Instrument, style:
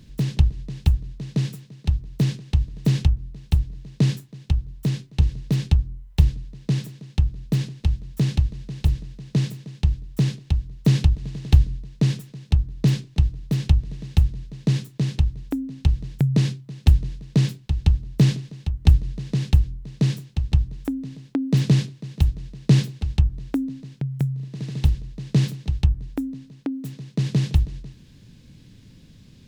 drum kit, rock